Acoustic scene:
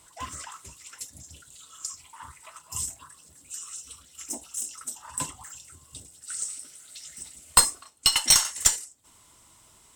kitchen